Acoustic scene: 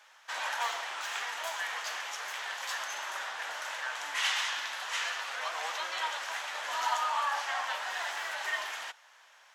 crowded indoor